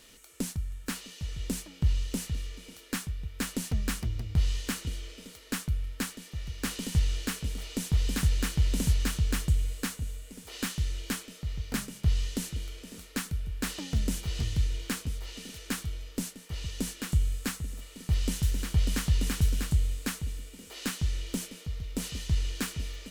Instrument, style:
drum kit, afrobeat